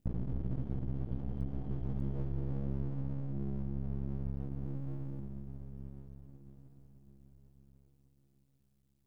The Fighting Machine Spouting Red Weed with a growl like sound
alien, machine, sci-fi, siren, Waroftheworlds